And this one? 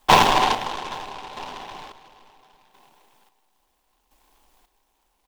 Synthetic tennis ball hit, backhand, performed by the player.